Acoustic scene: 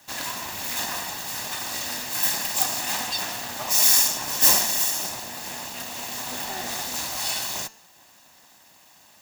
crowded indoor